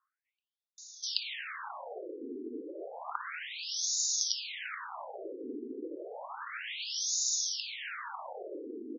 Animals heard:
Eastern Wood pewee